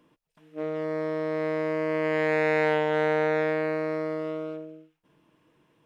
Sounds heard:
wind instrument and woodwind instrument, musical instrument, music